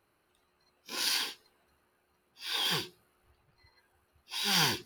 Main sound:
sniff